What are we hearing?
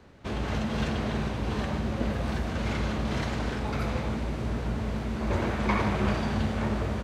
INDUSTRY CONSTRUCTION SITE 01
Construction site activity.